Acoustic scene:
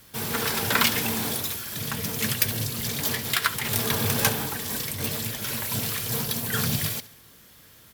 kitchen